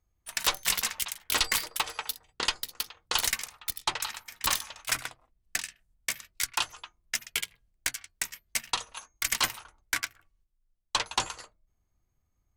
This was created as the sound of bullets hitting robots. I dropped coins on a music stand and then pitch shifted them. Oktava 012 microphone through Neve preamp and Apogee Mini-Me A/D.